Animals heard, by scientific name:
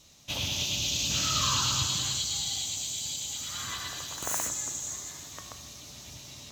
Neotibicen tibicen